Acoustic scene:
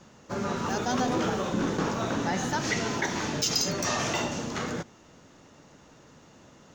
crowded indoor